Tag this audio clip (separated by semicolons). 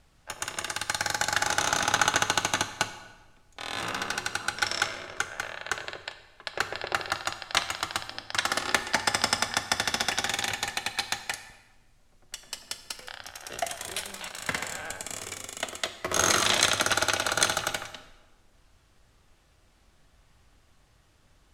ship; wooden-ship; pops; popping; squeak; wood-creak; creaking; wood-creaking; creak; groan